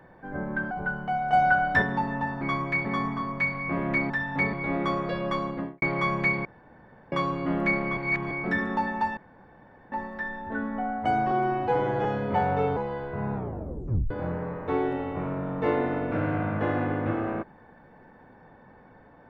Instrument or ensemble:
solo piano